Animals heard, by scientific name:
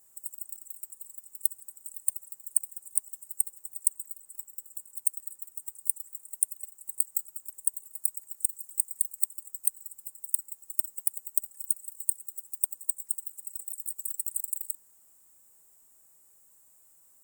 Decticus albifrons